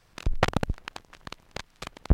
Various clicks and pops recorded from a single LP record. I carved into the surface of the record with my keys, and then recorded the needle hitting the scratches.
glitch, record, analog, noise